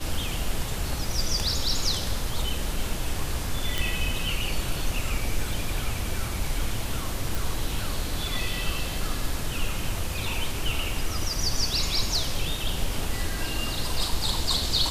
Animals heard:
American Robin, Chestnut-sided Warbler, Golden-crowned Kinglet, Ovenbird, Red Squirrel, Red-eyed Vireo, Wood Thrush